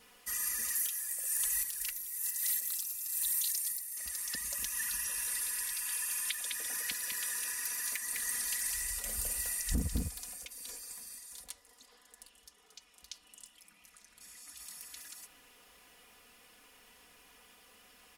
Here is sounds that pupils have recorded at school.
france, lapoterie, rennes, sonicsnaps